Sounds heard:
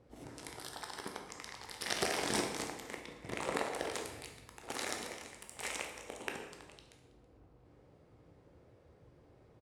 crumpling and crinkling